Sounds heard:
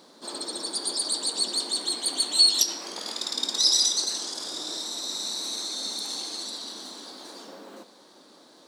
bird vocalization and bird call and bird song, bird, wild animals, animal